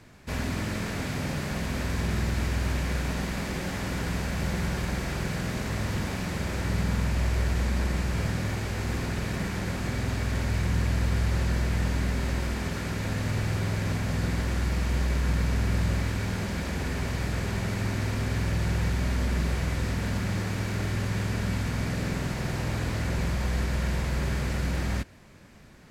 speed boat outboard motor medium gear down and shut off
boat, shut, off, gear, medium, speed, slow, outboard, down, motor